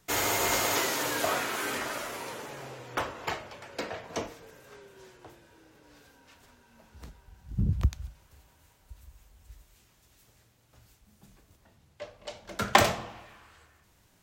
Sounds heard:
door open close, footsteps, vacuum cleaner